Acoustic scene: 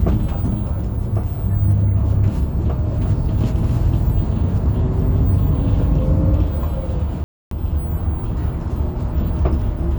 bus